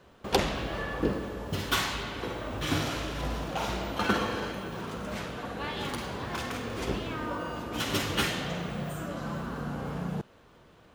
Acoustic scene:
cafe